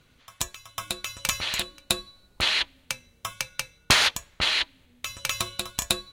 BZH Trumpet Buildup02
Break pattern created from sampled and processed extended trumpet techniques. Blowing, valve noise, tapping etc. Was cut up and edited using Max/MSP and Reaktor. Materials from a larger work called "Break Zero Hue"